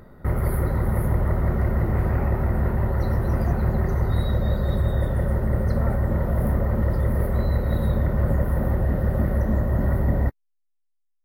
Truck sound motor
car, motor, truck, vehicle